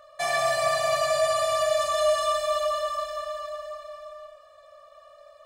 Flo fx iv
made with an access virus ti
fx, synth